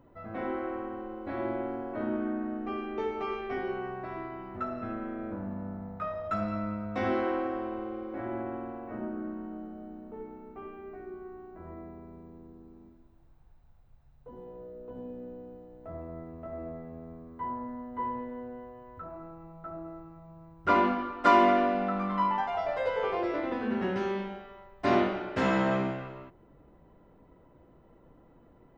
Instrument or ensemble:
solo piano